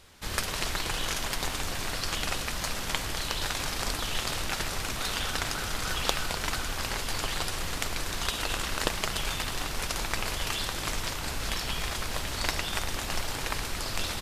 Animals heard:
American Crow, Red-eyed Vireo